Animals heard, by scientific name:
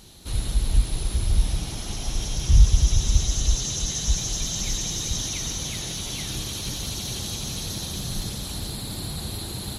Neotibicen tibicen